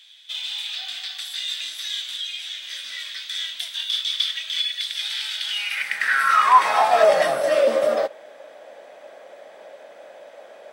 park square people some close voices spanish1 and cars with music Havana, Cuba 2008
park square people some close voices spanish and cars with music Havana, Cuba 2008